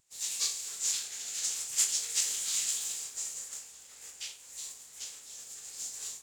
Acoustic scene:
restroom